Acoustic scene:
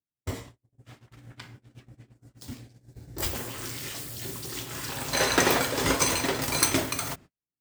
kitchen